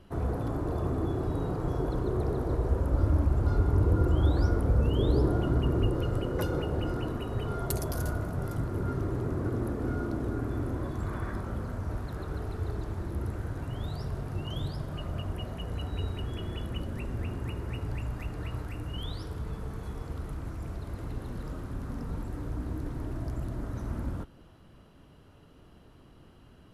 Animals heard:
Black-capped Chickadee, Canada Goose, Northern Cardinal, Song Sparrow